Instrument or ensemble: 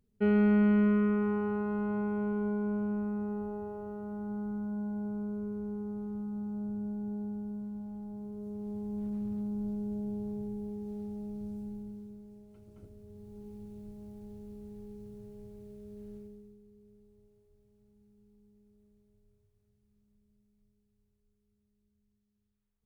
grand piano